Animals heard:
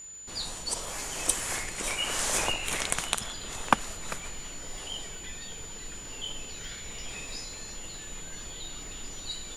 Apapane